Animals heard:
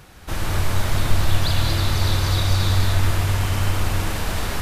Ovenbird